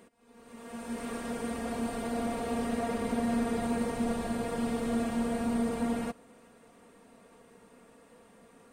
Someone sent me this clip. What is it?
LAYERS 003 - Helicopter View - A#3
LAYERS 003 - Helicopter View is an extensive multisample package containing 73 samples covering C0 till C6. The key name is included in the sample name. The sound of Helicopter View is all in the name: an alien outer space helicopter flying over soundscape spreading granular particles all over the place. It was created using Kontakt 3 within Cubase and a lot of convolution.